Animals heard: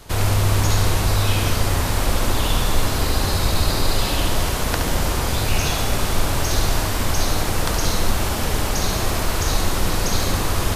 Least Flycatcher, Pine Warbler, Red-eyed Vireo